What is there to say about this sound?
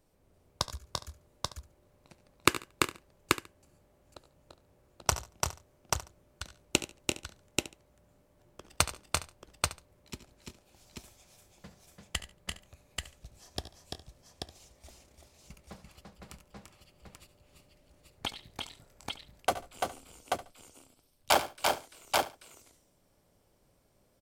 Ketchup bottle open and close and squeeze
Recorded with a Oktava MK-012, close of the bottle and a bit of constant noise (computer) behind.
Just a cut at 60 Hz. Enjoy your slippery mixes.
camping, mayonnaise, plastic, fries, sauce, picnic